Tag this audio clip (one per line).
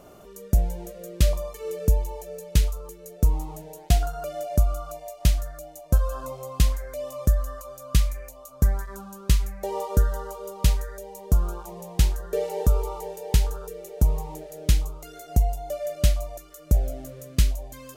beat
dark
electro
electronic
experimental
loop
retro
synth